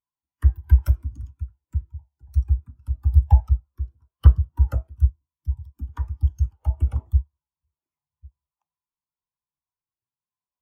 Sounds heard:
keyboard typing